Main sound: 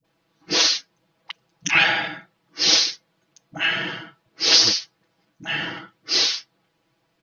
sniff